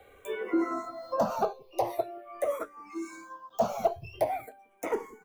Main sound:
cough